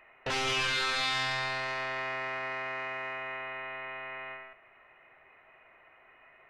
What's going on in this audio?
hard sitar hit